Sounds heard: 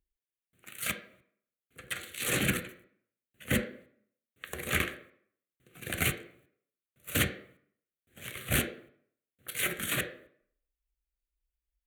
tearing